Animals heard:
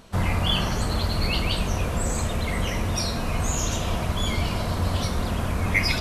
Gray Catbird, Red-winged Blackbird